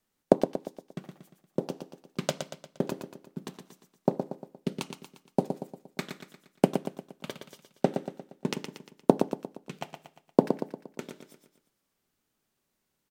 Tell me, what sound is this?
01-15 Footsteps, Tile, Female Heels, Slow Pace
Female in heels walking on tile
female, flats, footsteps, heels, kitchen, linoleum, tile, walking